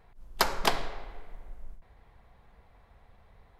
Prison Locks and Doors 22 Handle turn locked
From a set of sounds I recorded at the abandoned derelict Shoreditch Police Station in London.
Recorded with a Zoom H1
Recorded in Summer 2011 by Robert Thomas
doors, latch, lock, locks, London, Police, Prison, scrape, Shoreditch, squeal, Station